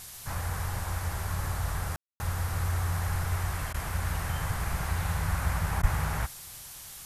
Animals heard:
Gray Catbird